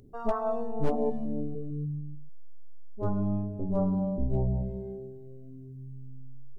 dun dun dun synth
a request for a "dun-dun-dun" in fm synth. Felt like trying it out with FM synth.
electronic, fm, tones, dun, synth